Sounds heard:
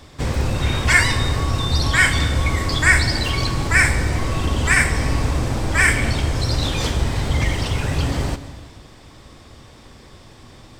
bird, wild animals, animal